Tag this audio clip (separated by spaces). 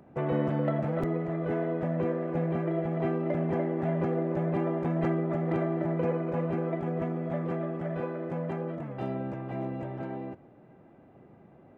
background-sound guitar-effects thematic